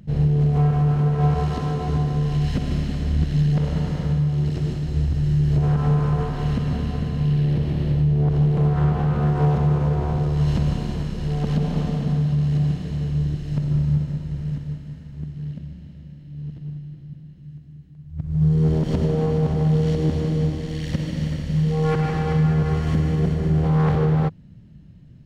Somethings Coming - Atmosphere - by Dom Almond
Dark Tense Music Atmposphere
dark, game, movie, music, pads, tense